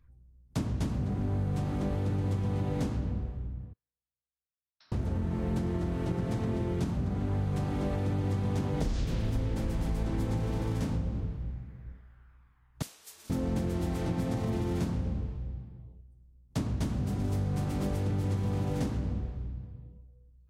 Cinematic Music - Relinquish
A very old cinematic track i made, never got sold and used in a production.
Maybe it will have a purpose on here.
I hope anyone could make use of this sometime.
Enjoy.